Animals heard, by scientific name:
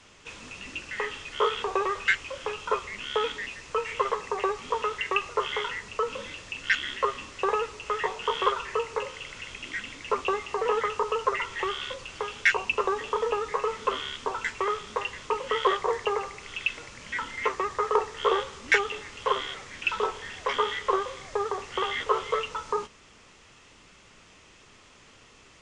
Boana bischoffi, Boana faber, Leptodactylus latrans, Scinax perereca, Sphaenorhynchus surdus